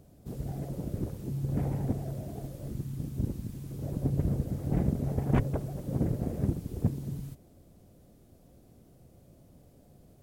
Contact mic recording of bronze sculpture “Bronco Buster” by A Phimister Proctor ca. 1915. Recorded February 20, 2011 using a Sony PCM-D50 recorder with Schertler DYN-E-SET wired mic; this recording made from the front left hoof. Normalized, with a few pops removed.